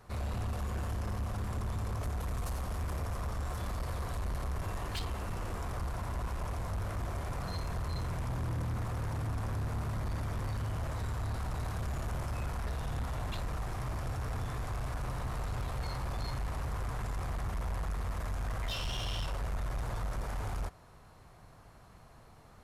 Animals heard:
Blue Jay, Red-winged Blackbird, Song Sparrow